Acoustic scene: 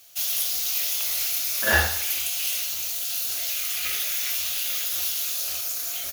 restroom